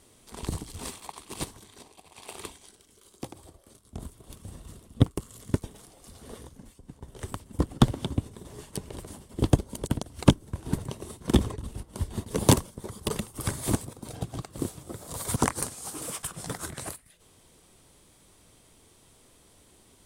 extracting an item out of a small cardboard box with microphone inside the box